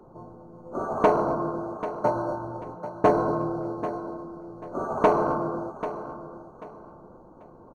Anvil loop
Various loops from a range of office, factory and industrial machinery. Useful background SFX loops
machine, office, factory, plant, machinery, loop, sfx, industrial